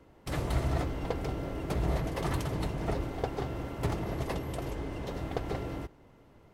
Copy Machine 1
A recording of a Canon 5070 copy machine in operating and being programmed. During the recording, heavyweight cardstock (A7) was being printing on, being fed from the machine's side bypass.